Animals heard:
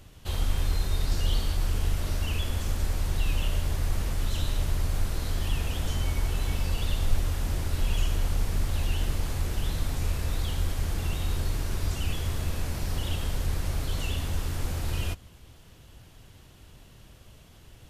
Eastern Chipmunk, Hermit Thrush, Red-eyed Vireo